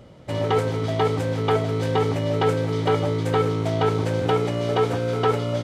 Das Ist der Organsound
2 broken organs and 2 lunatics in one room. An experiment gone off the hook.
Detuned, Organs